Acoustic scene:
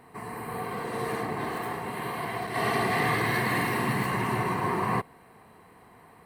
street